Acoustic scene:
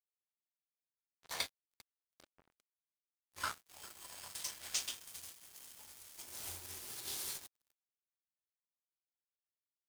restroom